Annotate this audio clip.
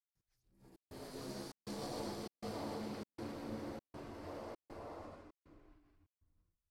Balloon - Inflate 03
Fun with balloons :)
Recorded with a Beyerdynamic MC740 and a Zoom H6.
Balloon, Pressure